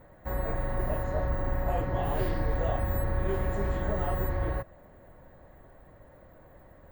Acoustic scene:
bus